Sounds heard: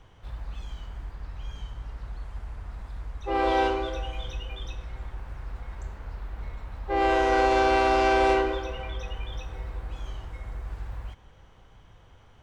train, rail transport, vehicle